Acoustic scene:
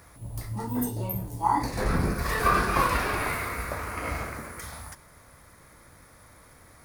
elevator